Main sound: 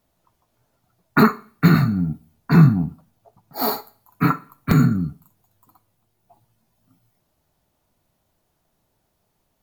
throat clearing